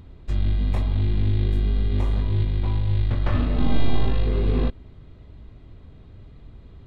Sunny Cities and who they remind me off that I have been too in the past 5 years. Ambient Backgrounds and Processed to a T.
ambient, atmospheres, backgrounds, clip, copy, cuts, distorted, glitch, heavily, pads, paste, processed, rework, saturated, soundscapes, tmosphere, valves